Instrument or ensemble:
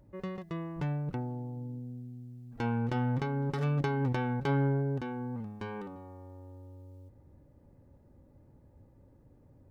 acoustic guitar